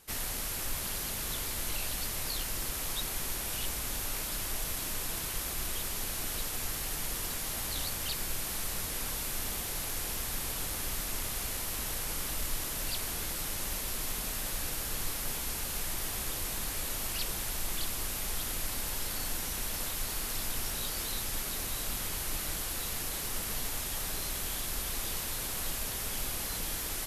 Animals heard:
Eurasian Skylark, House Finch